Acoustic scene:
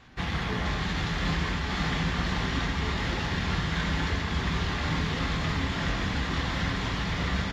park